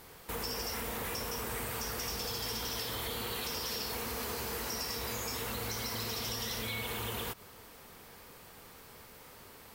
A swarm of bees in a tree recorded near Rode, Somerset, UK in May 2017.
Somerset, birds, bees, England, spring, birdsong, swarm, UK, nature, field-recording, rural, ambience, insects, countryside